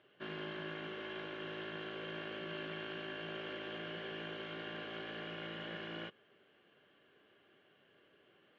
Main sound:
ship or boat